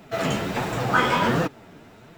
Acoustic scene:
elevator